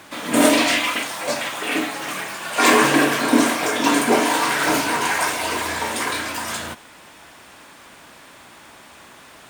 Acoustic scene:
restroom